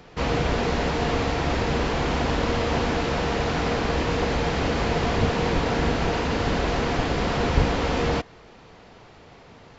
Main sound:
fan